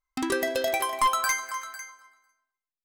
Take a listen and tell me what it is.
Jingle Win Synth 05
An uplifting synth jingle win sound to be used in futuristic, or small casual games. Useful for when a character has completed an objective, an achievement or other pleasant events.
achievement, celebration, electric, futuristic, game, gamedev, gamedeveloping, games, gaming, indiedev, indiegamedev, jingle, sci-fi, sfx, succes, synth, video-game, videogames, win